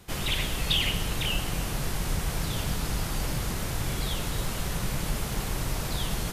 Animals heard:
Western Tanager